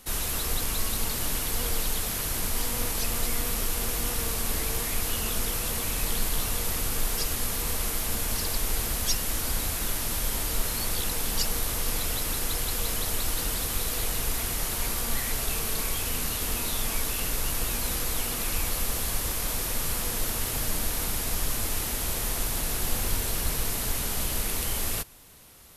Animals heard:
Eurasian Skylark, Hawaii Amakihi, House Finch, Red-billed Leiothrix, Warbling White-eye